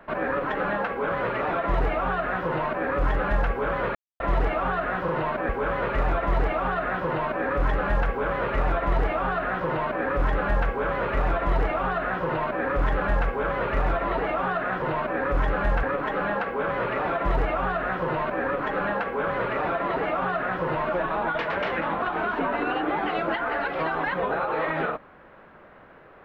beat09-chords
Beatin' chords track
chords, people, rap, salpov